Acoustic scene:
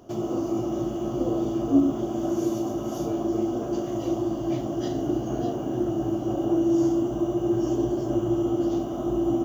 bus